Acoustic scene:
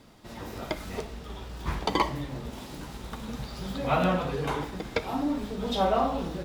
restaurant